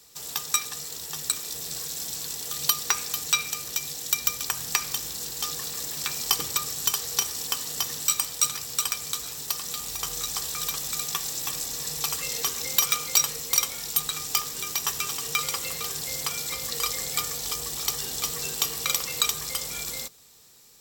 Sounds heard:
cutlery dishes, phone ringing, running water